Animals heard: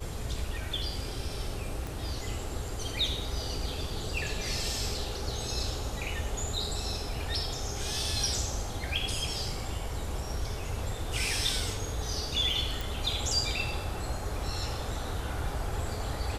Gray Catbird, Ovenbird